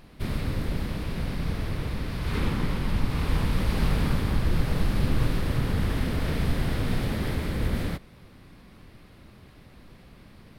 porto 22-05-14 10am sea recorded from a distance
Breaking waves recorded from a 100m distance. Some engines and birds can be heard
water, binaural, sea-side, sand, waves, atlantic, sea, rock, storm, wind, tide, ocean, beach, wave, surf, field-recording, spring